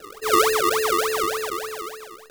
Kicking-effect-9
8-bit, rhythmic-effect, kicks, glitch-effect, glitch